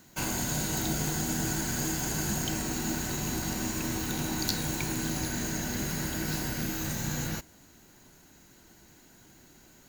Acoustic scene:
restroom